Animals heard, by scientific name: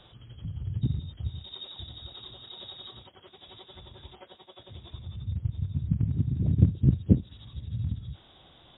Lyristes plebejus